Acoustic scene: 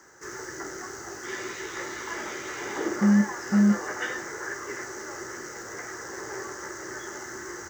subway